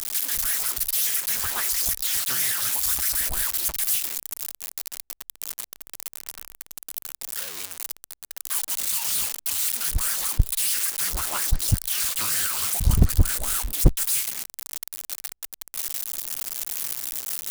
Exaggerated messy sloppy eating sound. Recorded with H4 on board microphone.
human, silly, voice